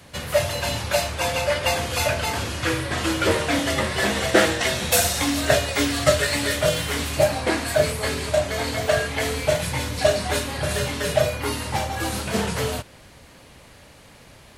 street music
Grabación de músicos urbanos realizada al pasar por calle concurrida de Coatepec, Veracruz, México. / Recording of urban musicians performed as i pass through the busy street of Coatepec, Veracruz, Mexico.
marimba, urban-ambiance, street-sound, urban-mix-sounds, street-music, mexico, musicians